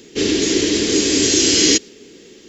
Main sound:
fan